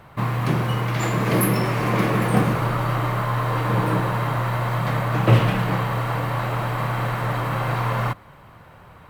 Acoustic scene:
elevator